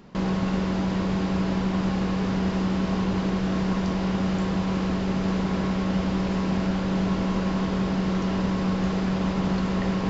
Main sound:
pump